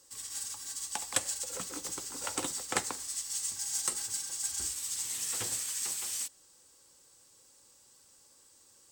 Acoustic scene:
kitchen